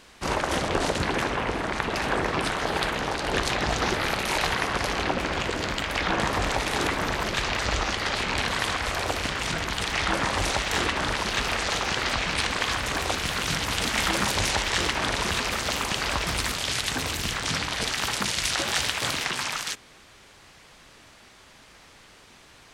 cauliflower compilation3a
The cauliflower samples from the vegetable store sample pack were compiled in a one minute arrangement. Some pitch-alterations (mainly lowering randomly per track) were added in busses for the broader sounds. Furthermore a reverb to juicy it up.
debris, dirth, filth, horror, processed, raunched, vegetable, water